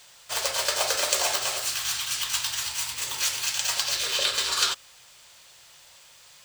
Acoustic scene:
restroom